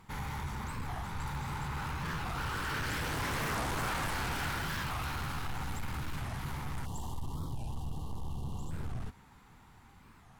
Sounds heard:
bicycle, vehicle